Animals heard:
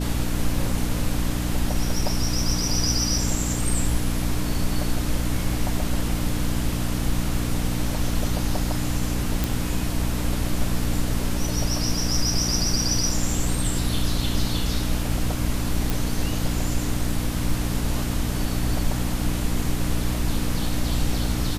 Black-throated Green Warbler, Blackburnian Warbler, Ovenbird